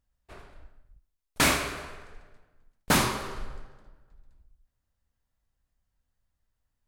iron snare recording in H4n ZooM at iron box car